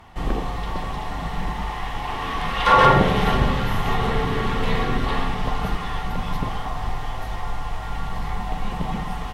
GGB inner safety rail SAE T02
Contact mic recording of the Golden Gate Bridge in San Francisco, CA, USA at the southeast approach; mic held on a traffic-side pedestrian safety rail (Take 02). Recorded December 18, 2008 using a Sony PCM-D50 recorder with hand-held Fishman V100 piezo pickup and violin bridge.
sample, contact, bridge, cable, wikiGong, sony-pcm-d50, field-recording, contact-microphone, Fishman, V100, Golden-Gate-Bridge, piezo